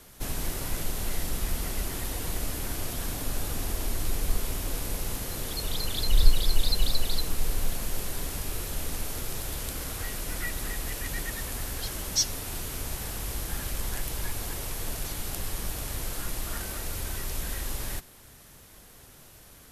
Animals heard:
Erckel's Francolin, Hawaii Amakihi